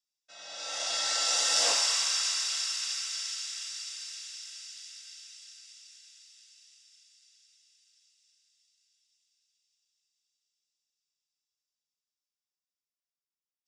Rev Cymb 12 reverb
Reverse Cymbal
Digital Zero
reverse, cymbal